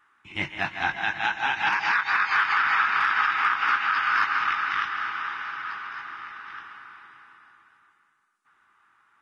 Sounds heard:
laughter, human voice